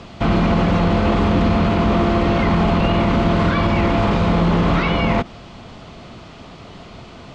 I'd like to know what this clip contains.
delaware approachingshore
Getting closer to Delaware on the Cape May-Lewes Ferry heading south recorded with DS-40 and edited in Wavosaur.